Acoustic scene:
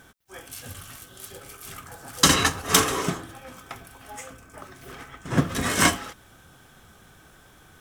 kitchen